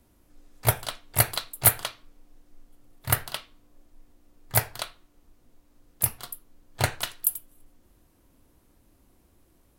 Turning a lamp on and off